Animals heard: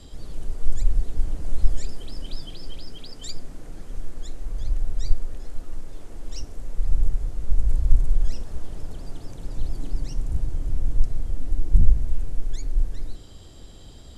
Hawaii Amakihi